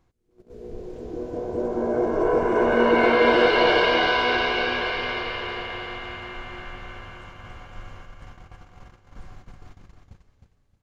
Suspended Cymbal Roll